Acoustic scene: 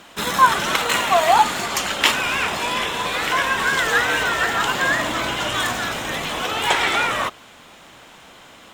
park